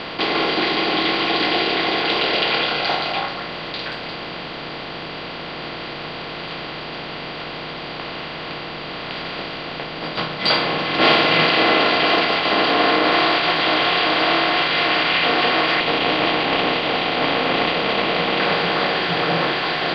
A full bathroom sequence, short wiz, flush, handwashing.